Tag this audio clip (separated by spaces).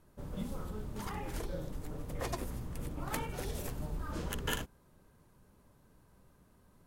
difficult-sound grating hardware-store many-types rough sand sandpaper scratch